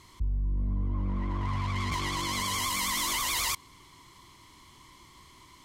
SFX Bass rise 2 bar, created in ableton from scratch with sylenth then processing multiple times